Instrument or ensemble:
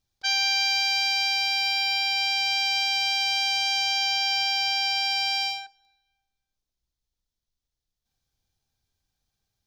accordion